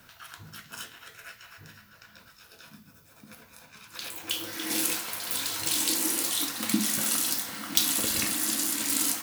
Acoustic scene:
restroom